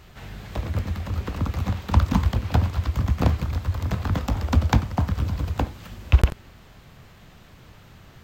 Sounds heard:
keyboard typing